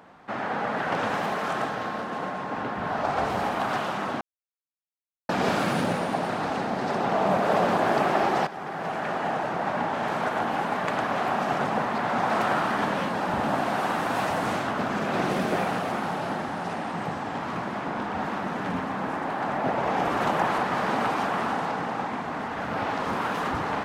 GGB 0416 Ambient Lamppost SE85 N
Ambient recording of traffic noise on the Golden Gate Bridge main span, east side pedestrian walkway near the south tower (by lamppost marked "85"). Wind was measured between 7 and 14 mph between SSW and NNW headings. Recorded August 20, 2020 using a Tascam DR-100 Mk3 recorder with Rode NTG4 wired mic, hand-held with shockmount and WS6 windscreen. Normalized after session. If I captured any evidence of the new wind noise on the bridge on this date, it is a ringing C#6 between 00:01:05 and 00:01:07 in this sample (I can only hear it on my reference phones, though I did hear it live); it's far more likely another sort of ringing or even a recording artifact IMO. I'll just need to try again with stronger NW winds...
bridge, DR-100-Mk3, field-recording, Golden-Gate-Bridge, mic, noise, NTG4, road-noise, Rode, San-Francisco, Tascam, traffic, traffic-noise, wikiGong, wind, WS6